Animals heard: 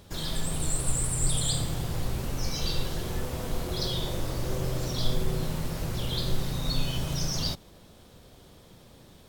Black-and-white Warbler, Red-eyed Vireo, Wood Thrush